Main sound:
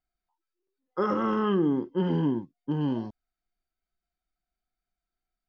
throat clearing